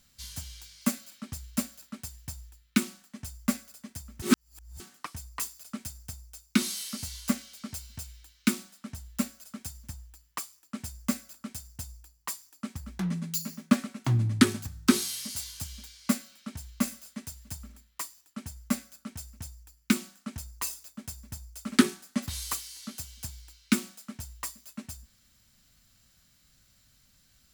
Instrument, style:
drum kit, middleeastern